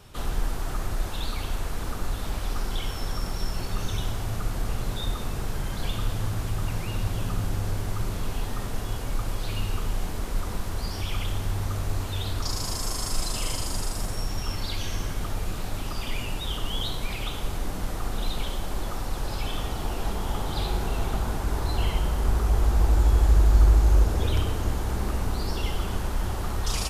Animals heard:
Black-throated Green Warbler, Red Squirrel, Red-eyed Vireo, Scarlet Tanager